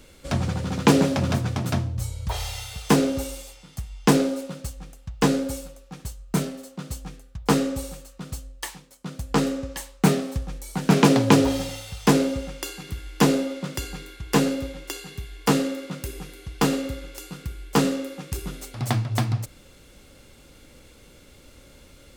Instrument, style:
drum kit, rock